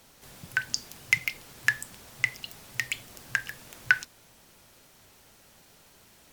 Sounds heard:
drip, sink (filling or washing), water tap and faucet, water, liquid, domestic sounds and home sounds